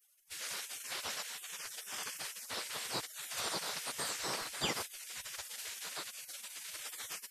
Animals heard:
Rufous-collared Sparrow, Yellow-backed Oriole